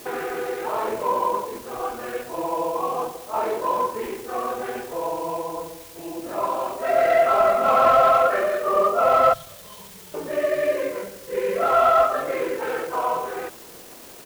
National anthem of my country, Romania. Sung by mixed choir, I guess.
for more info.